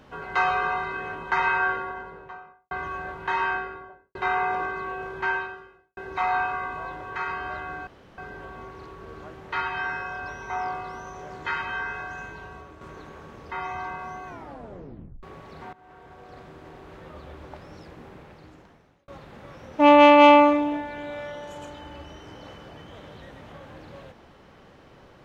07.05.2016: recorded between 17.00 and 19.00. On Walls of Dubrovnik (Old Grad) in Croatia. Ambience of the Old Port/Harbour (birds, boat signal, chuch bells). At the end wedding fireworks. No processing (recorder martantz pmd620mkii + shure vp88).